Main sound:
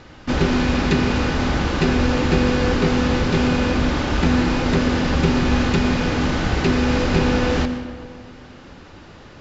slide rail